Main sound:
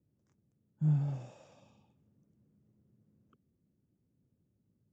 sigh